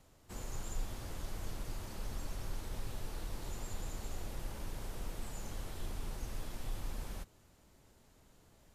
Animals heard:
Black-capped Chickadee, Nashville Warbler